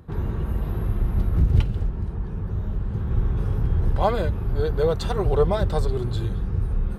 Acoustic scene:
car